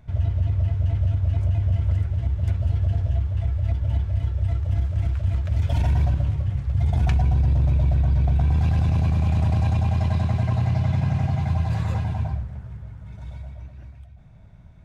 auto old throaty station wagon ext start idle gurgly pull away slowly past mic various
idle, ext, pull, auto, gurgly, throaty, old, station, away, slow, wagon, start